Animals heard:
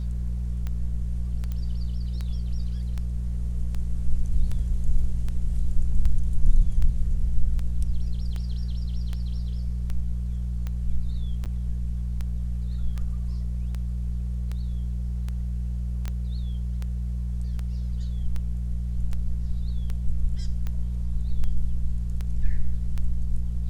Hawaii Amakihi, Wild Turkey